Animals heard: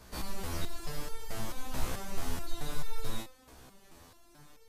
Winter Wren